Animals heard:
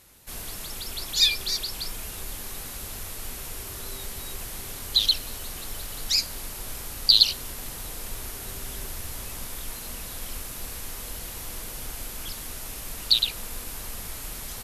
Eurasian Skylark, Hawaii Amakihi, Warbling White-eye